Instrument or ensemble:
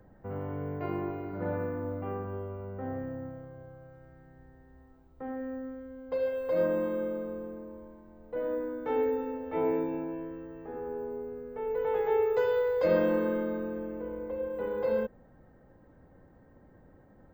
solo piano